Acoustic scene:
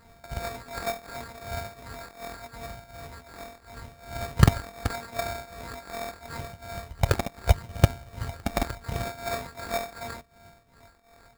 park